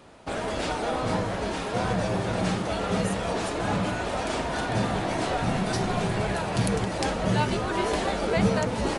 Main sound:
shout